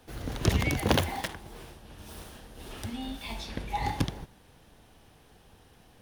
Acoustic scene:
elevator